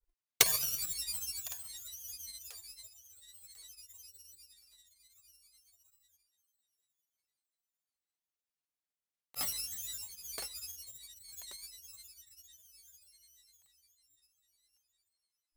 AKG C214 condenser mic, mackie ONYX preamp, AD Cirrus Logic converter, minimal amount of RX3 NR
The first two sound are two wine glasses, with a bit different tone, struck at one another. The other two sounds are a hit of a glass of whiskey on a wine glass.
champagne-glass, glass, glasses, vine-glass